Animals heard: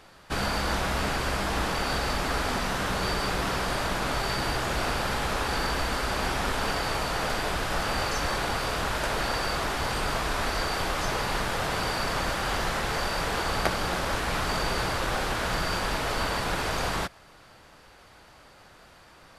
Rufous-capped Warbler